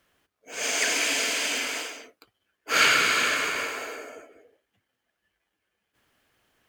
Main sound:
sigh